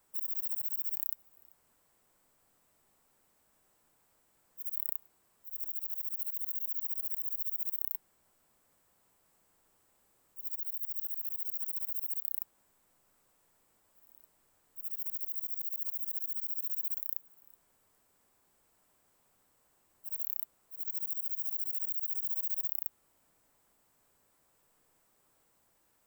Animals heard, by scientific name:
Platycleis affinis